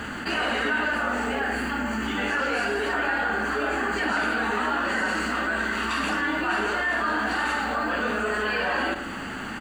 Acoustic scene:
crowded indoor